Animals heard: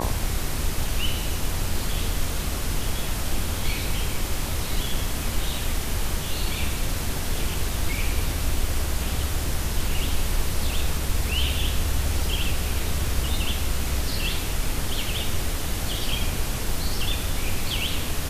Great Crested Flycatcher, Red-eyed Vireo